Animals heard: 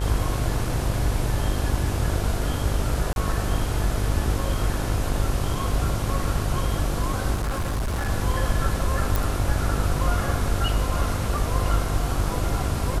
Canada Goose